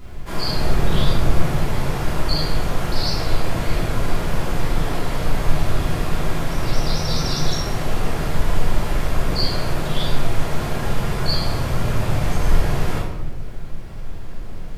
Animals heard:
Dusky Flycatcher, MacGillivray's Warbler